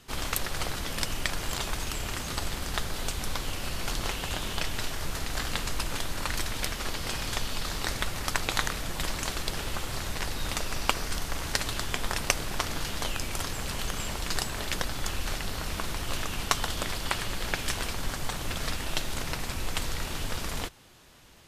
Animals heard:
Black-throated Blue Warbler, Blackburnian Warbler